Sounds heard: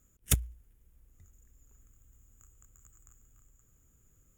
fire